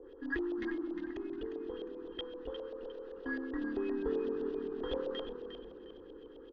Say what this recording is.
Recorded random notes on a Thumb piano, the result was normalized, finally the sound was compressed using a threshold of -11dB, a ratio of 8.5:1 and an attack of 0.1 seconds